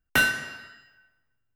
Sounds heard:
hammer, tools